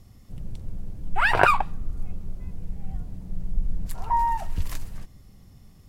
Swan Signet Honk and Rustle
The swans were fairly active again at the Newport Wetlands. Unfortunately the air traffic was ridiculous. Nice to get up close to a swan making noises though.
animal, birds, field-recording, locationrecording, nature, swan